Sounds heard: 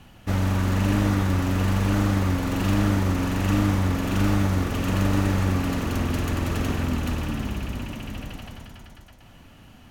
engine